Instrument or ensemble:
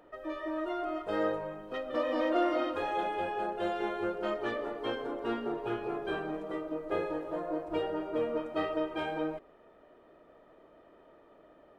wind octet